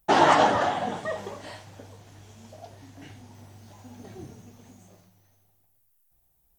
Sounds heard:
laughter, human voice